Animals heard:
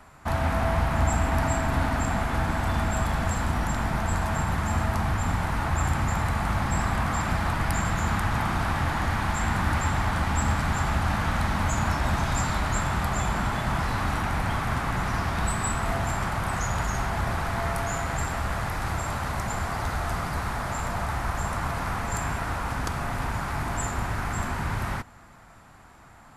Black-capped Chickadee